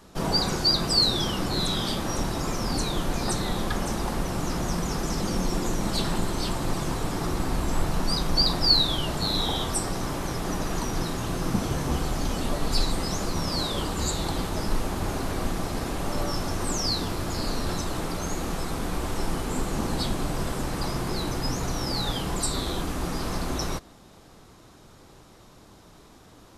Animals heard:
Rufous-collared Sparrow